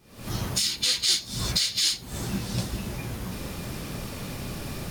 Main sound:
sniff